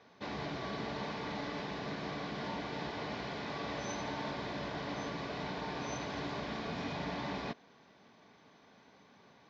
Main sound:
fan